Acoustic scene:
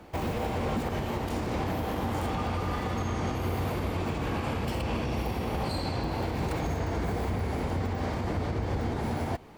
subway station